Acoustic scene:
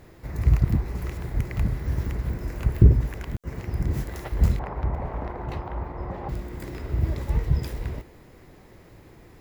residential area